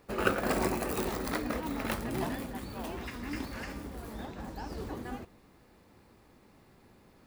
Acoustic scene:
park